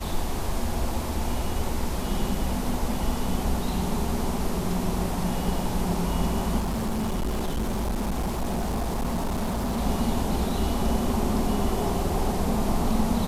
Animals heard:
Blue-headed Vireo, Ovenbird, Red-breasted Nuthatch